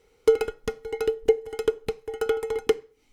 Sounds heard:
dishes and pots and pans, domestic sounds and home sounds